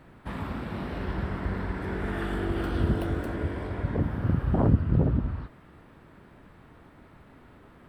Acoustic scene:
residential area